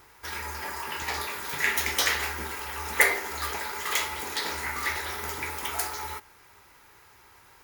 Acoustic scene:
restroom